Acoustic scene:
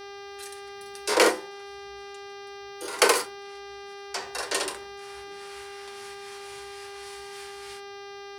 kitchen